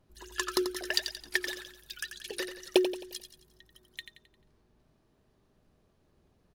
Jones Natural Sloshy
Shaking bottle full of water.
glass-bottle, toot, bottle, whistle, blow